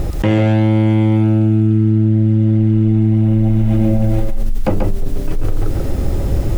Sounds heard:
bowed string instrument, musical instrument, music